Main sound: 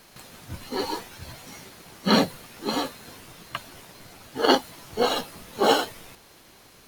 sniff